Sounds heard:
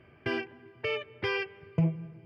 electric guitar, guitar, plucked string instrument, musical instrument, music